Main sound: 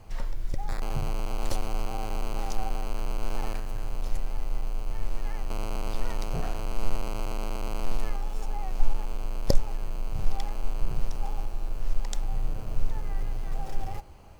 mosquito